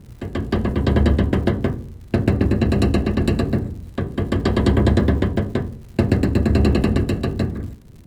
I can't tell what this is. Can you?
Metal Ripple - Gearlike
Rippling sound from a metal vent that has rhythm of gear movement